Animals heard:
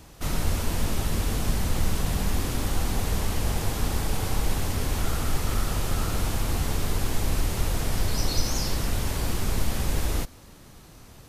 American Crow, Magnolia Warbler